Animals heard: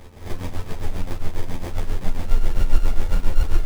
Chinese Hwamei